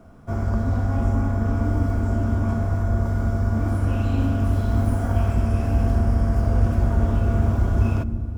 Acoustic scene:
subway station